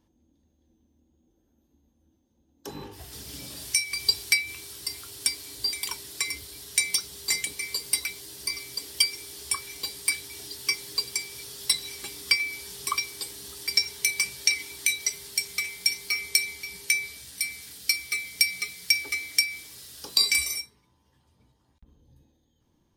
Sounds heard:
coffee machine, cutlery dishes, running water